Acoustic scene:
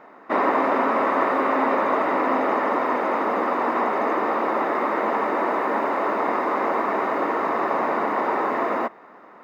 street